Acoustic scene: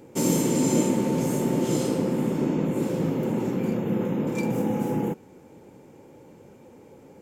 subway